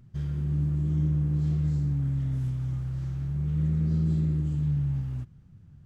20190323.howling.wind.014
Wind howling furiously, with some bird callings and traffic noise in background.
EM172 Matched Stereo Pair (Clippy XLR, by FEL Communications Ltd) into Sound Devices Mixpre-3 with autolimiters off
weather, field-recording, windy, gusts, howling, wind